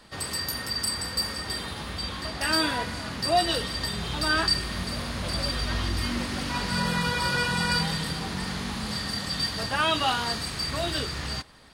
tracking a soliloquize guy in Shanghai Streets
D50 with Panasonic wm-61 binaual mics